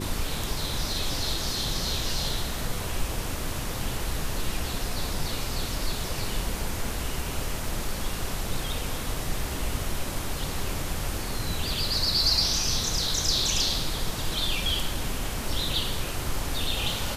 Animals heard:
Black-throated Blue Warbler, Ovenbird, Red-eyed Vireo